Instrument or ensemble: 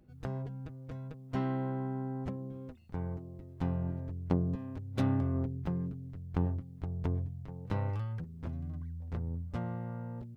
acoustic guitar